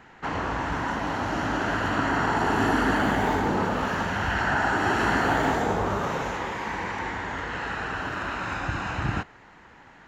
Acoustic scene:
street